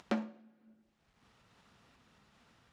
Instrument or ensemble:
snare drum